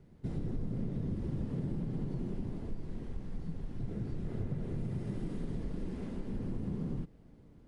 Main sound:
waves